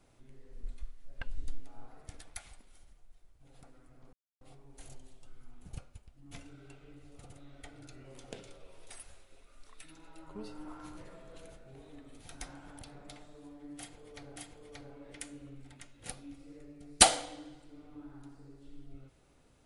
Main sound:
bicycle